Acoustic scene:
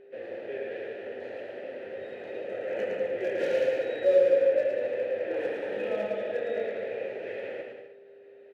subway station